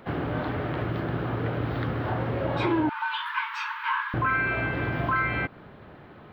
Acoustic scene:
subway